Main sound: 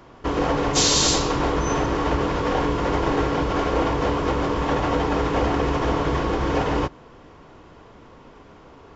pump